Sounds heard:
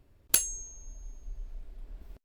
cutlery and silverware, domestic sounds and home sounds